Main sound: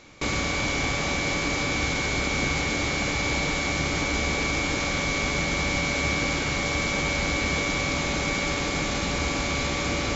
pump